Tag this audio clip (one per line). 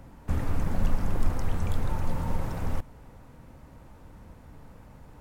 stream
Water
water-fall